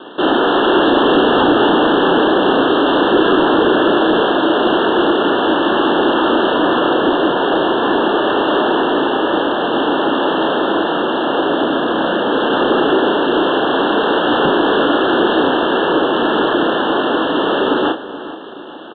The sound of ocean waves breaking through rocks on the beach. Recorded in Caloundra using the Zoom H6 XY module.